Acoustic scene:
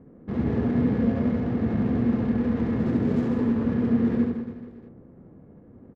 subway